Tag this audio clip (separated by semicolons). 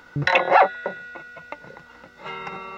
orange; guitar; distortion; electric; amplifier; mini-amp